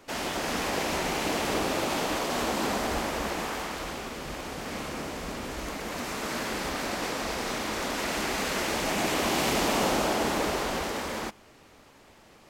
waves beach medium close